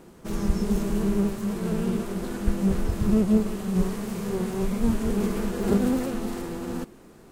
Domestic Bee Hive recorded with 2 Rode NT-5 microphones.